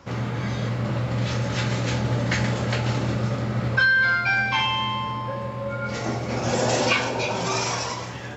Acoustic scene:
elevator